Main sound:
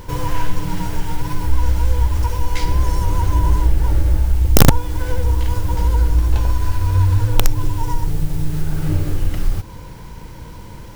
mosquito